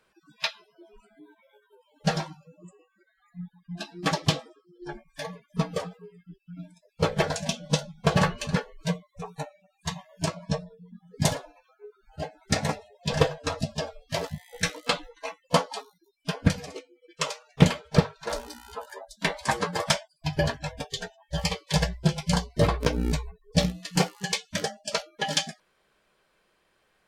here's some popcorn popping in a microwave. for reasons I cannot control, there is background noise.